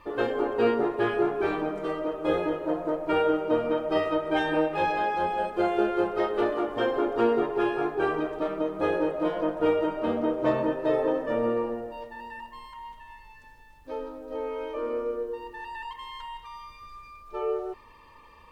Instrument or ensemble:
wind octet